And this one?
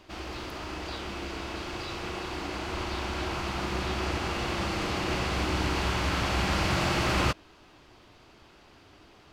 country village backyard or front yard driveway courtyard air tone birds passing cars and horse and distant voices +loud big truck pass end
air, backyard, country, courtyard, front, tone, town, village, yard